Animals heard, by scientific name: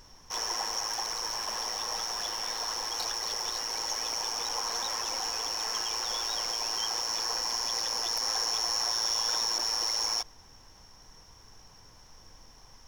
Pteronemobius lineolatus